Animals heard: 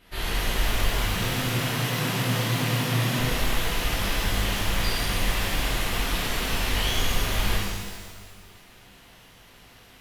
Hawaii Amakihi